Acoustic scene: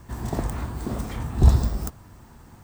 residential area